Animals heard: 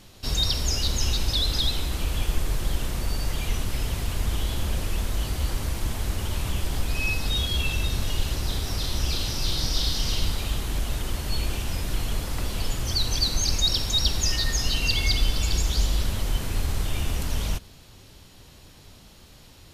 Hermit Thrush, Indigo Bunting, Ovenbird, Red-eyed Vireo